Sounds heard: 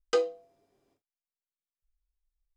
cowbell, bell